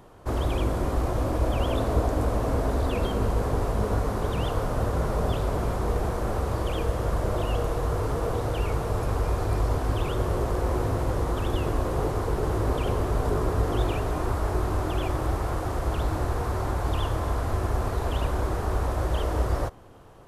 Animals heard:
Red-eyed Vireo